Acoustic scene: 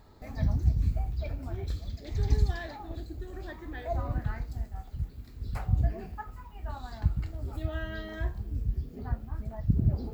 park